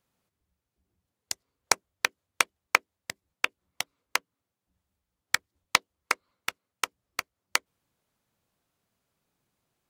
Claps03 FF052
One person clapping. Slight tinny quality, medium to fast tempo, low energy
clap-varations, Claps, clapping